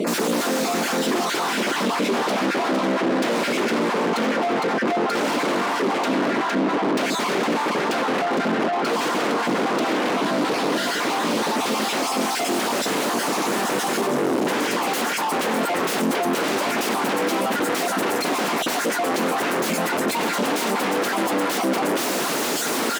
This track was created using Fl Studio 20
BPM 128
KEY F major
Celesta, Dance, EDM, Electro, E-piano, Hawaii, House, Kalimba, Mood, Ocean, Sea, Summer, Tropical